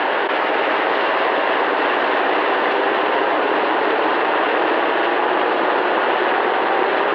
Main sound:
helicopter